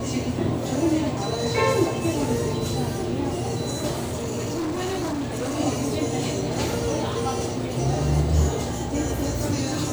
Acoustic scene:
restaurant